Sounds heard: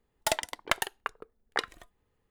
crushing